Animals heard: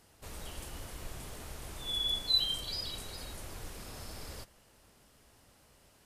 Black-headed Grosbeak, Hermit Thrush, Orange-crowned Warbler